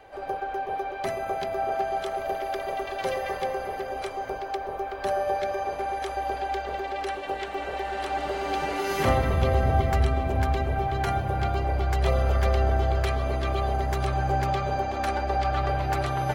Corporate company introduction video
Very simple track that could be used in a product video or something to advertise a service/product.